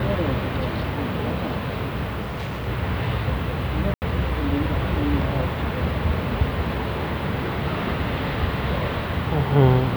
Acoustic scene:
residential area